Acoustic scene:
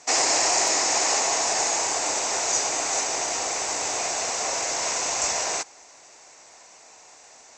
street